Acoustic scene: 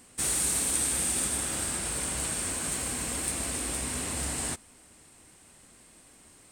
street